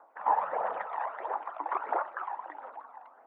Fish Splashing Release 2
Splashing sounds of a fish being released back into the water
fish, fish-release, fish-return, splash, water